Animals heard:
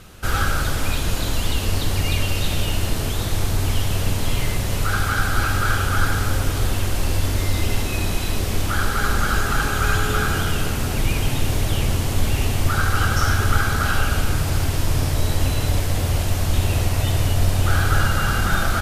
American Crow, Black-throated Green Warbler, Hermit Thrush, Ovenbird, Red-eyed Vireo, Scarlet Tanager